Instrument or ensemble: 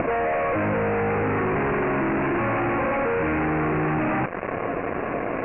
solo piano